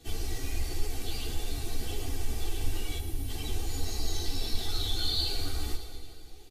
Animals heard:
American Crow, Black-throated Blue Warbler, Brown Creeper, Eastern Wood pewee, Pine Warbler, Red-eyed Vireo, Wood Thrush